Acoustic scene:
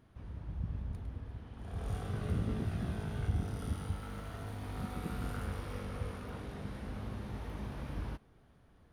street